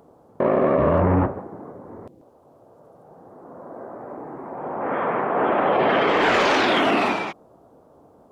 A-10 Warthog flyby and shooting.